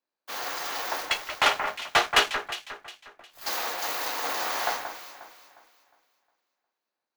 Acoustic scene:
kitchen